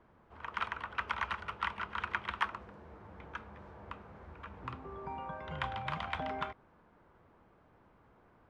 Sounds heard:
keyboard typing, phone ringing